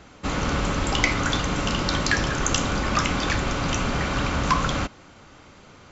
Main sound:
pump